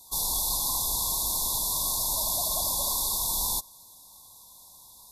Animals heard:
Erckel's Francolin, Wild Turkey